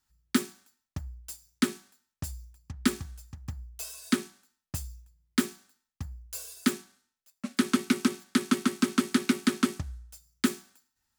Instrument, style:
drum kit, funk